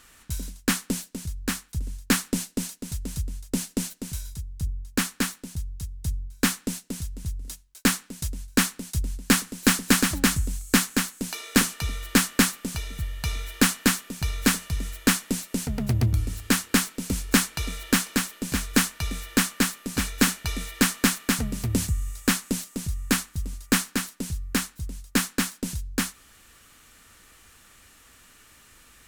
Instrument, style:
drum kit, latin